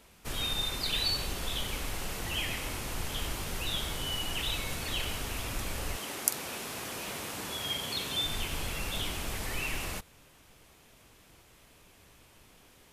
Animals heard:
American Robin, Hermit Thrush